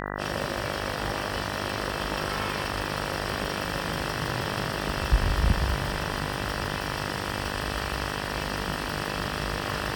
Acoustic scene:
residential area